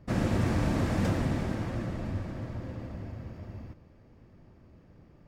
This is my kitchen stove exhaust fan, close miked.
Mic: Sennheiser MKH 416